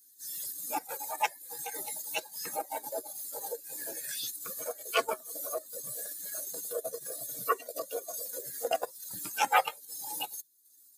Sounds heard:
writing, domestic sounds and home sounds